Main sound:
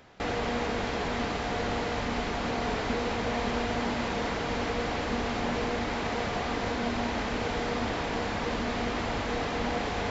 fan